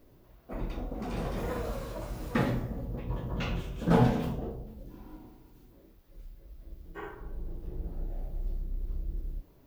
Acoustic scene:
elevator